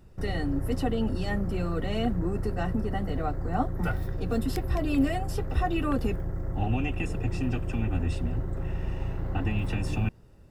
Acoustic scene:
car